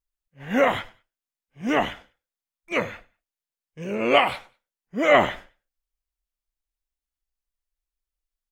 Voice Male Attack Mono
Sound of male attacking/grunting.
Gear : Rode NTG4+